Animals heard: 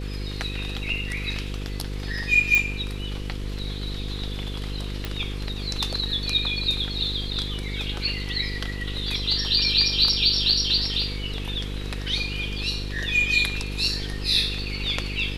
Apapane, Hawaii Akepa, Hawaii Amakihi, Hawaii Creeper, Iiwi, Red-billed Leiothrix